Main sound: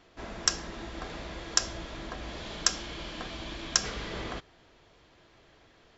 valve